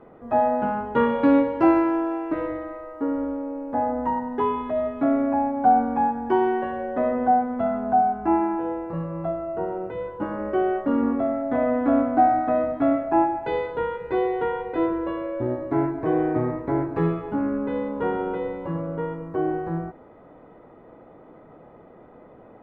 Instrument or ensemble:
solo piano